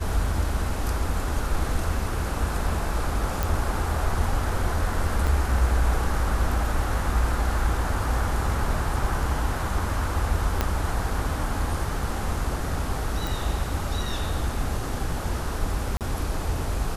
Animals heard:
Blue Jay